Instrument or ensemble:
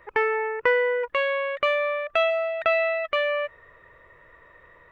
electric guitar